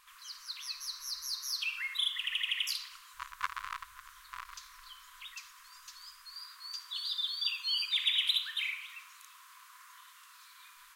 birds singing in a spring afternoon in countryside close to Vada. There may be audible traces of wind noise, cars and children voices in the background